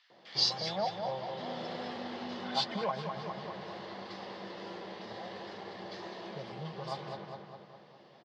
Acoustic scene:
car